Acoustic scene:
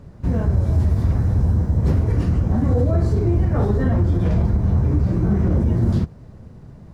crowded indoor